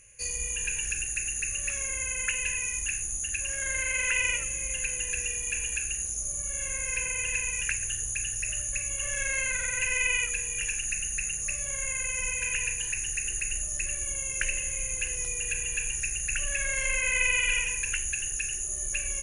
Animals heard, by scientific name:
Leptodactylus podicipinus, Physalaemus albonotatus